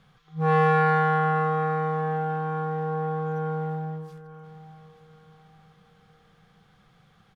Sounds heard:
wind instrument and woodwind instrument, musical instrument, music